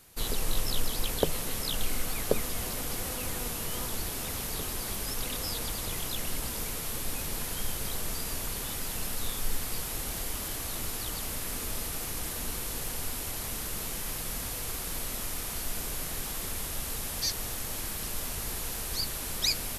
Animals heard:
Eurasian Skylark, Hawaii Amakihi